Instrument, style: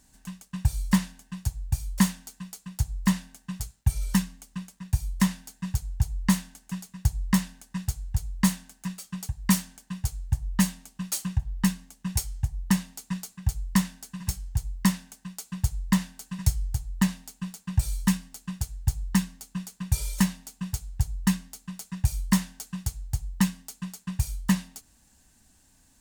drum kit, funk